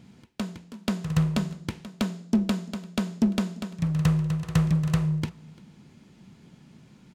ethnic beat9
congas, ethnic drums, grooves
congas, drum, drums, ethnic, grooves, percussion